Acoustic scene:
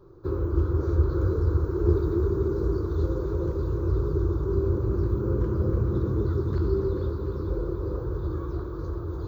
park